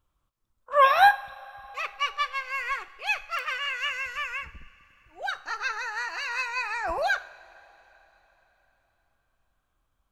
Grito Espantapajaros Animacion
Animacion, Grito, Espantapajaros